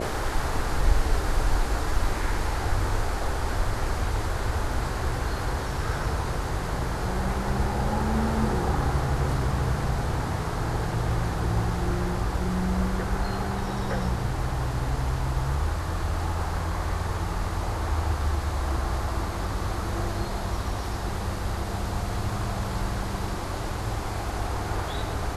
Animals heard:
Eastern Towhee